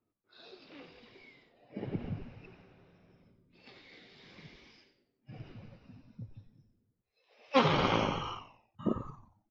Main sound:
sniff